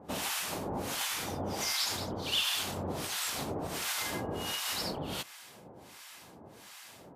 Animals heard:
Blackburnian Warbler, Chestnut-sided Warbler, Eastern Wood pewee, Red-eyed Vireo, Wood Thrush